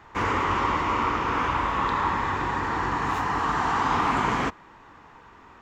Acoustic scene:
street